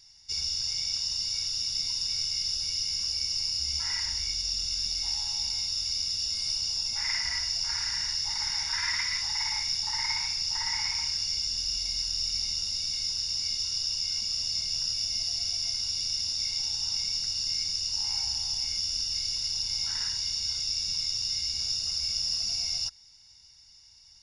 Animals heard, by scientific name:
Boana albopunctata